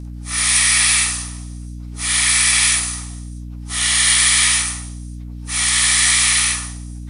sound of steamer from a coffemaker